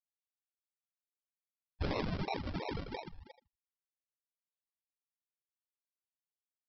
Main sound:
sigh